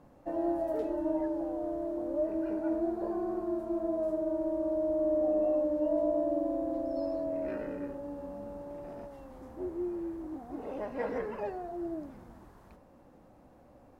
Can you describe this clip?
Short clip of 5 wolfs howl. Recorded with Zoom H1 build-in microphones.